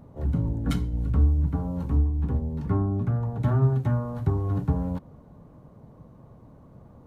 Double bass
notes, string-instrument, acoustic, strings, instrument, rocknroll, cello, bass, string, violoncello, classical, pluck, note, music, stringed-instrument, E, scale, pizzicato, double